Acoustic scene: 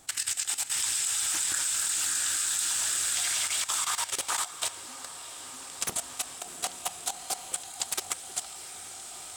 restroom